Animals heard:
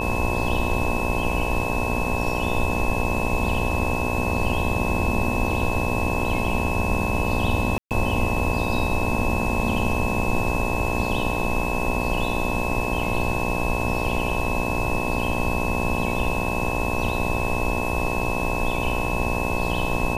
Red-eyed Vireo